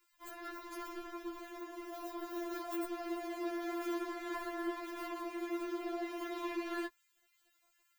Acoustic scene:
street